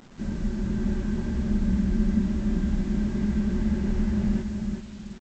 central heating boiler from the 5th floor
Central heating boiler switching on and working for about 4 mins,recorded from the 5th floor of my appartment with sennheiser mkh-416, shure fp 33 mixer into a mz-r410 mini disc.
Very low frequency recorded in high levels,two maybe three different mic placements,enjoy...
energy, 416, minidisc, high, lowfrequency, 33, mkh, fp, boiler